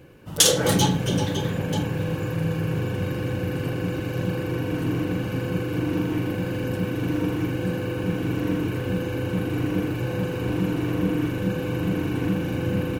Old soviet refrigerator "Бирюса" ("Birjusa") starts and rumble and stops.
USSR, stop, kitchen, start, soviet, refrigerator, rumble